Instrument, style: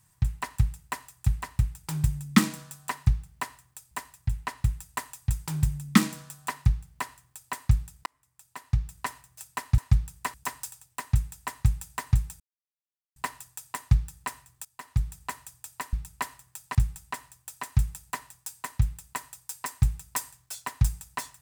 drum kit, latin